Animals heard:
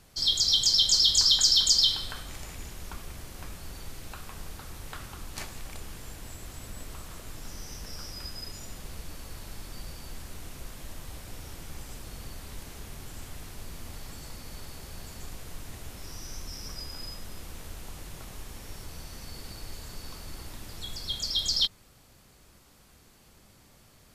Black-throated Green Warbler, Broad-winged Hawk, Dark-eyed Junco, Golden-crowned Kinglet, Hairy Woodpecker, Ovenbird